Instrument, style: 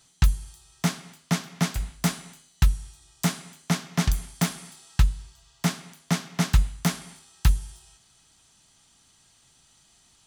drum kit, rock